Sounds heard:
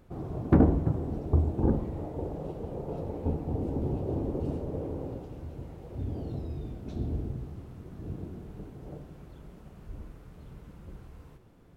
thunder, rain, water, thunderstorm